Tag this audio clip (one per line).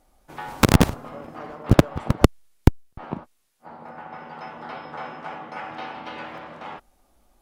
beats
workers